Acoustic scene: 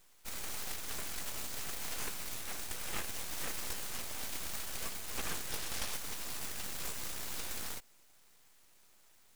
kitchen